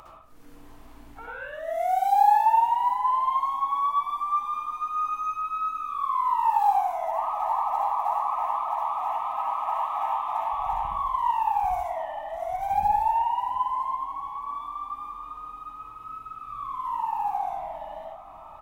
Police siren remix
Police sirens I used for "Last Badge Shining_preview", one of my story-ideas turned audio.
The base file IS manually recorded by me, on a chromebook R13 (yes, I am poor, yes, I am ex-homeless), and I ran it thru several legally free APPS to filter, balance, add flat equalizer, and increase loudness.
I expect all of you to be able of file-conversion.
siren, alarm